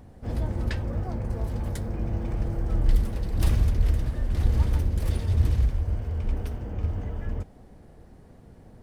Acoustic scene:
bus